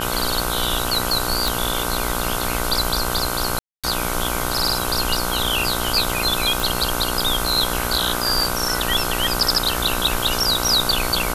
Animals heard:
Erckel's Francolin, Eurasian Skylark